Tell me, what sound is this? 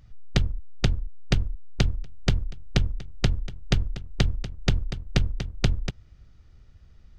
Kick build 125BPM Until
Simple kick build.First half is four on the floor the second half is a build. Used 2 different Kick drums to get the sound.
Kick, Build, EDM